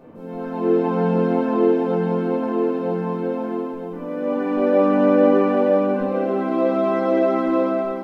Electronic strings recorded from a MicroKorg. Rising melodic swell of sound.
electronica, synth